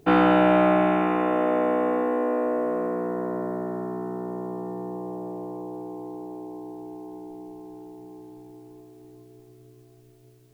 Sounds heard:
keyboard (musical), musical instrument, music